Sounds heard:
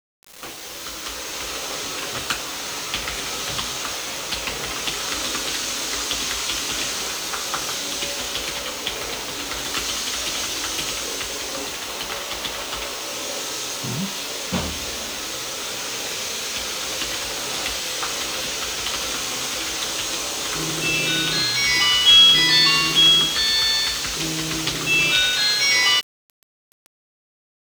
keyboard typing, phone ringing, vacuum cleaner